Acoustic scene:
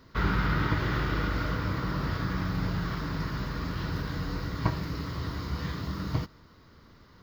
street